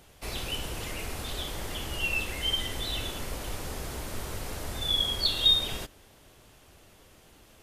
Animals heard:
Black-headed Grosbeak, Hermit Thrush